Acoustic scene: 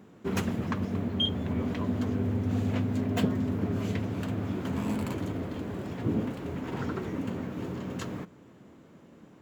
bus